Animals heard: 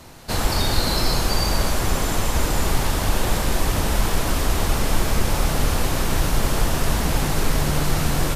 Winter Wren